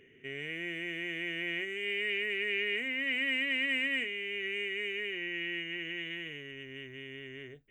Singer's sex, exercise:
male, arpeggios